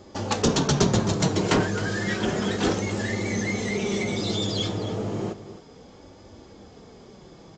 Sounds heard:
squeak